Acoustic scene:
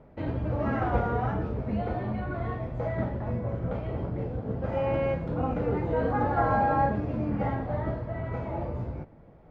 crowded indoor